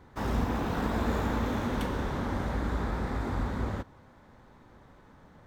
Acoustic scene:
street